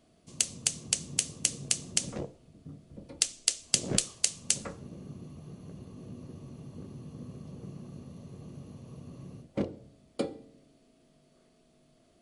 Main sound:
fire